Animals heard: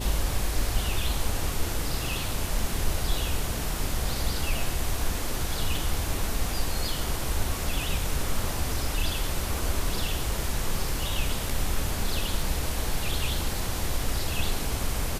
Red-eyed Vireo